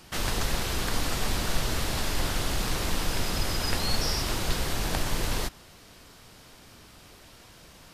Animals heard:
Black-throated Green Warbler